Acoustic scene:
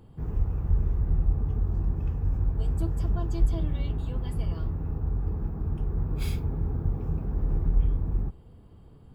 car